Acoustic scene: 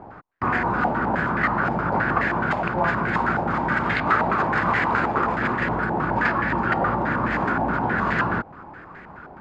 cafe